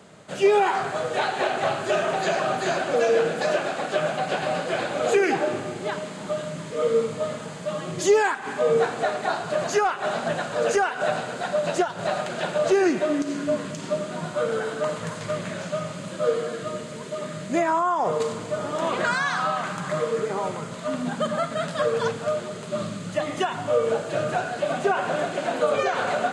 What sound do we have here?
This is the result: Equalized, spatially widened, and noise floor'd.